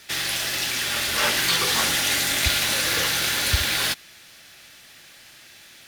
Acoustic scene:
restroom